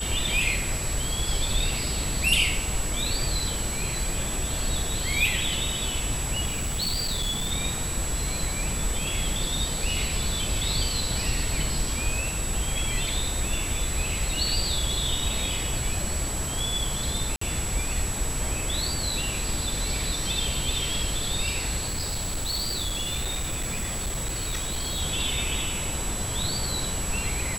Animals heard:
Eastern Wood-Pewee, Great Crested Flycatcher, Veery